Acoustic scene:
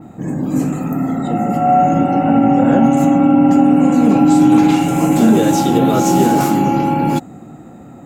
subway